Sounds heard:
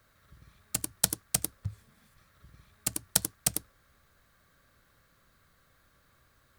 computer keyboard, typing, domestic sounds and home sounds